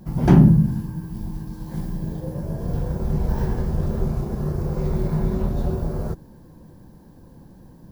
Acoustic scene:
elevator